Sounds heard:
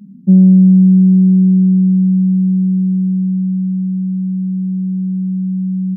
bass guitar, guitar, plucked string instrument, musical instrument, music